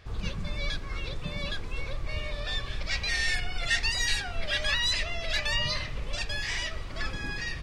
Fowlsheugh Nature clifftop seabird colony
Fowlsheugh is a coastal nature reserve in Kincardineshire, northeast Scotland, known for its seventy metre high cliff formations and habitat supporting prolific seabird nesting colonies, of which you can hear a few. The recording was done in April 2010, using 2 Shure WL183 microphones and a R-09HR recorder.
cliff, flickr, northsea, seagulls, ocean, field-recording, scotland, seabirds